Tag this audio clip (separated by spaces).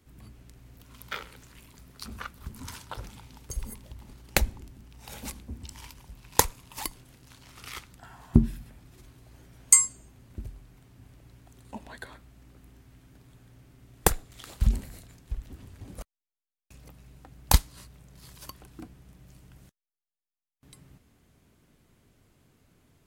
flesh violence gore horror slasher horror-fx splat knife stabbing foley blood death bloodsplat horror-sfx horror-effects